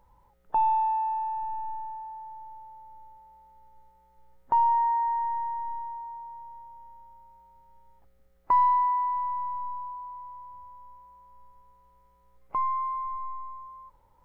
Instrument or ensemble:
electric guitar